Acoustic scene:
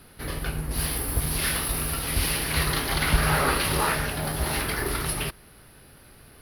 restroom